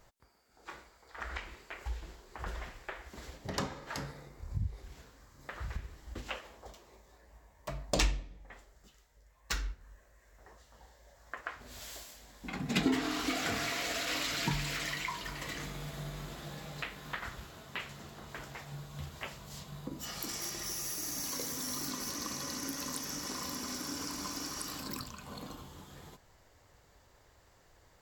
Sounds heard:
door open close, footsteps, light switch, running water, toilet flushing